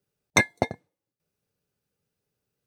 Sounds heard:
chink and clink, glass